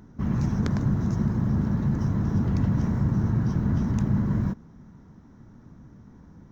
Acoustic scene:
car